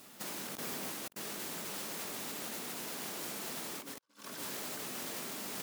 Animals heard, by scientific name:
Acrometopa macropoda